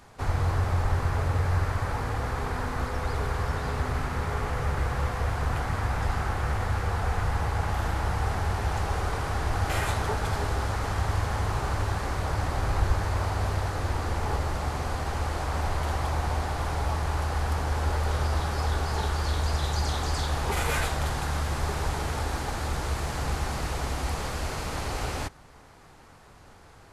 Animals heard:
Ovenbird